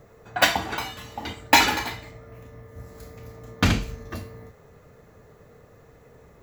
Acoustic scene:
kitchen